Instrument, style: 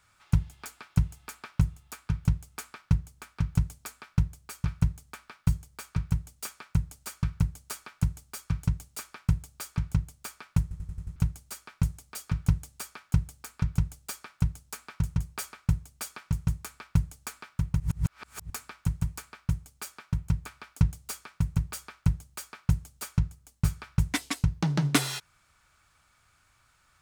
drum kit, afrobeat